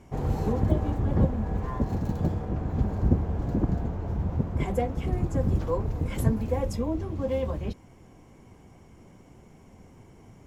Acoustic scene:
bus